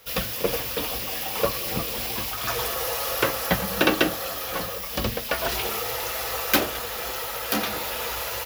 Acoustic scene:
kitchen